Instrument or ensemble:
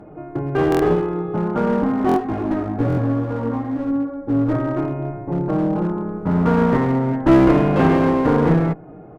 solo piano